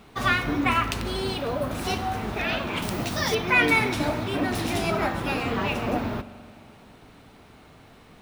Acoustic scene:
park